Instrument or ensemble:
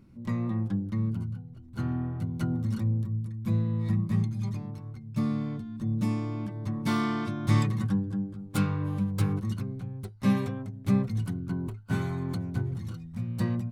acoustic guitar